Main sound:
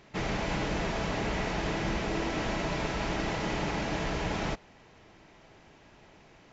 fan